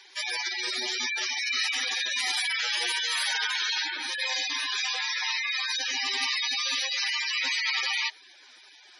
Sierra en empresa
Un sonido de sierra que grabe en mi trabajo
fiel-recordin, industrial, machinery